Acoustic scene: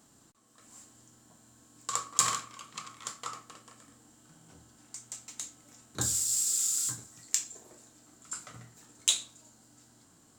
restroom